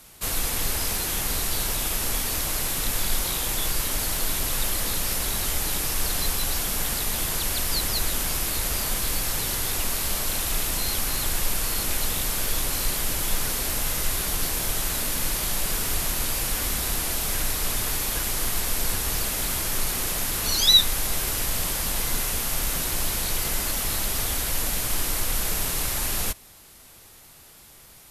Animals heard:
Eurasian Skylark, Hawaii Amakihi